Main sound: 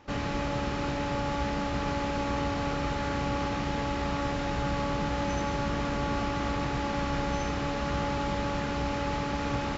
fan